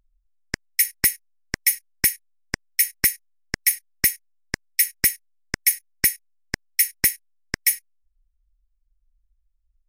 Sincopa suave(ejercicio1)
Sonido con sincopa suave